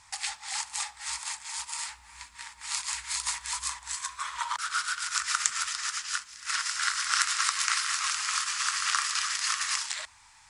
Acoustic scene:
restroom